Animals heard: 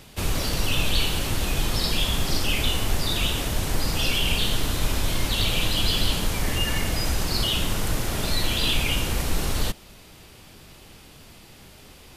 Red-eyed Vireo, Wood Thrush